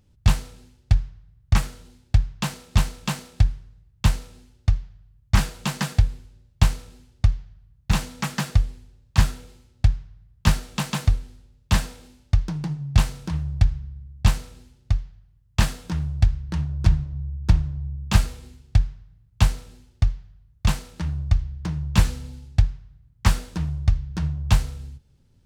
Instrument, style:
drum kit, rock